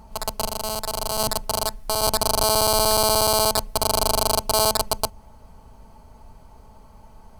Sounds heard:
telephone, alarm